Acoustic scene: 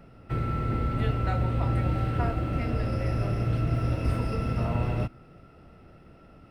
subway